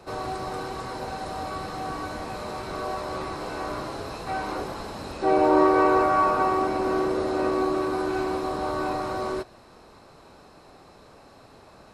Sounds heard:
train, rail transport, vehicle